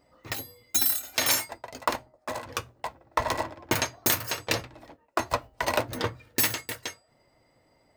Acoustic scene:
kitchen